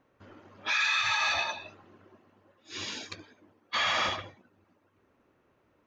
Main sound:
sigh